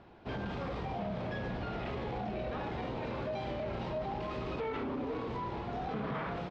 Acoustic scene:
restaurant